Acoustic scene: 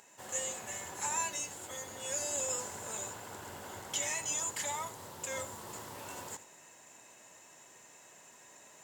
car